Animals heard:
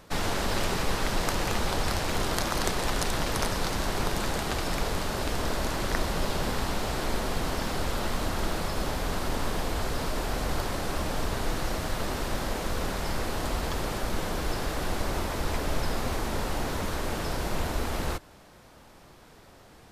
Unknown